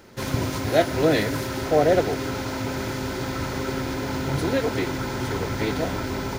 Daintree Electric Boat Tour Exerpt
This is a short excerpt from an 'Electric Boat' tour on the Daintree River north of Cairns Australia. The tour guide can be heard explaining some of the flora and fauna. This tour passes through some of the rainforest (that can be heard scraping on the hull), you may get lucky and see a crocodile, we did, great tour!
boat, speech, australian-accent, daintree-river, male, voice, tour, field-recording, binaural